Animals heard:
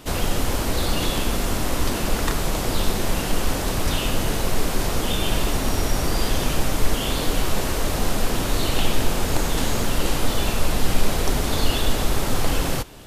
Black-throated Green Warbler, Red-eyed Vireo